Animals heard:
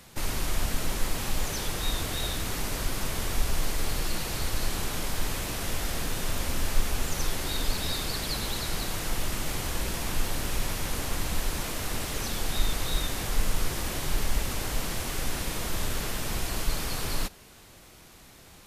Mountain Chickadee, Yellow-rumped Warbler